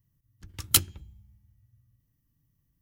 Tape machine button press metal
A tape machine which I recorded various buttons and switches on. This was a nice one with a metallic ring to it.
button, heavy, machine, metal, metallic, press, real, ringing, short, switch, tape